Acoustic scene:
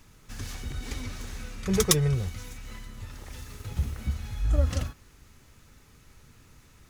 car